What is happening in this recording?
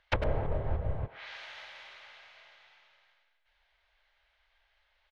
STM1 Uprising 5
Over processed bass hit. Five distinctive hits. Delay. Fades with soft metal sound.
bass, metallic, delay